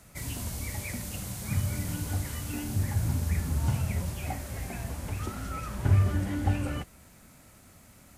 zoo amazonwalk
Walking through the Miami Metro Zoo with Olympus DS-40 and Sony ECMDS70P. Walking through the Amazon exhibit.
animals, field-recording, zoo